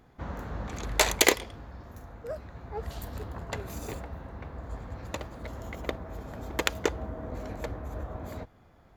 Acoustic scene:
street